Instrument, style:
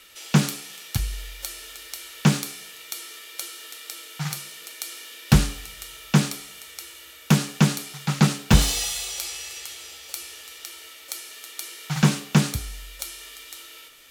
drum kit, jazz